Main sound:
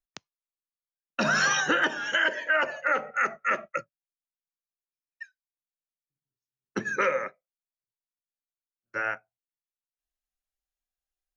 cough